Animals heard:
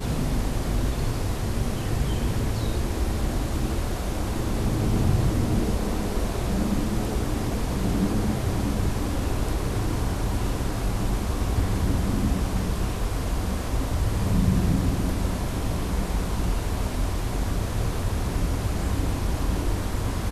Gray Catbird